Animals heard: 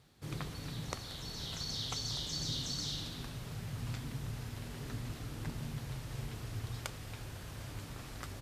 Ovenbird